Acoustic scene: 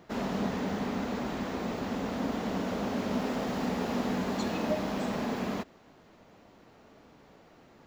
subway station